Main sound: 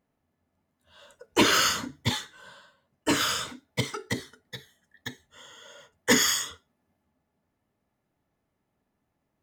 cough